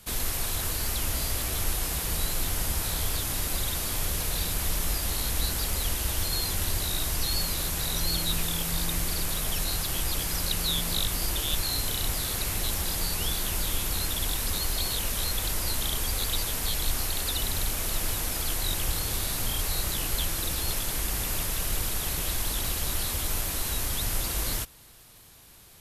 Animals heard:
Eurasian Skylark